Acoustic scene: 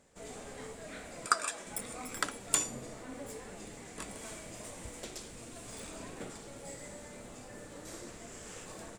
restaurant